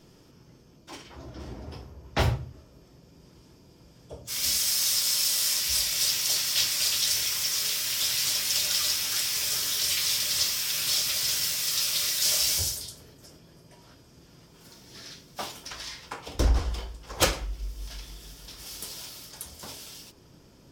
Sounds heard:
running water, wardrobe drawer open close, window open close